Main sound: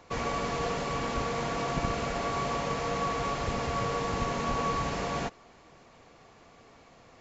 fan